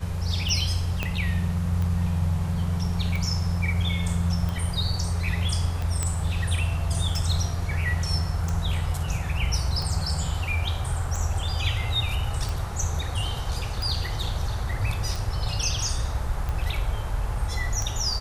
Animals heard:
Gray Catbird, Ovenbird